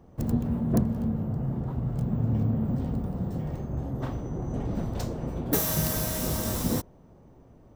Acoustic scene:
bus